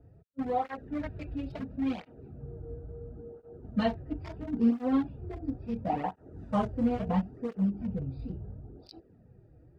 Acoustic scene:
bus